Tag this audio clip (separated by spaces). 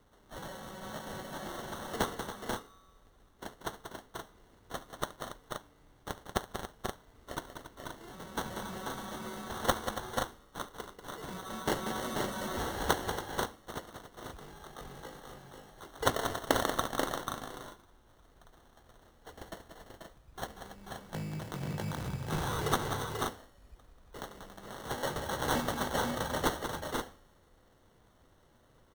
broken buttons cassette clicks deck eject glitch pieces player recorder tape